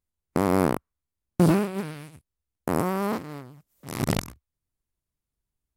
FART SOUND 44
Zoom H1n fart